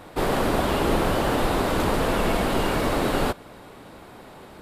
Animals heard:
Scarlet Tanager